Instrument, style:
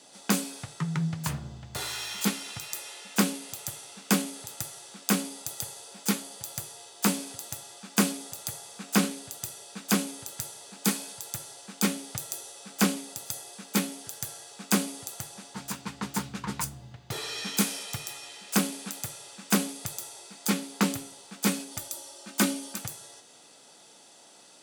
drum kit, rock